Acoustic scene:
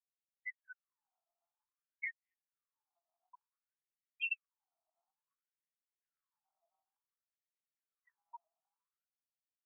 subway